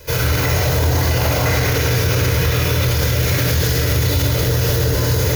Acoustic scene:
restroom